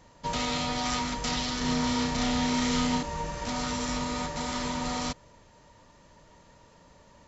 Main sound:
slide rail